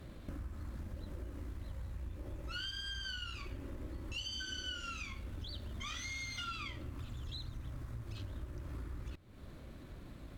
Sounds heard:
bird, wild animals, animal